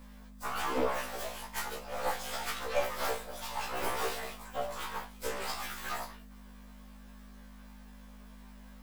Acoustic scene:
restroom